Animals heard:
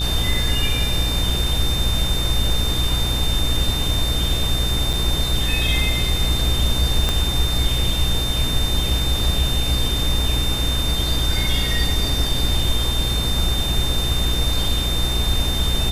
Red-eyed Vireo, Wood Thrush, Yellow-rumped Warbler